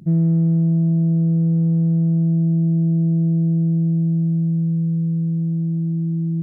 Dist Chr Emin rock
A (5th) string 7th fret, D (4th) string 5th fret. Down strum.
chords, distorted, distorted-guitar, distortion, guitar, guitar-chords, rhythm, rhythm-guitar